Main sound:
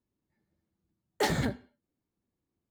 cough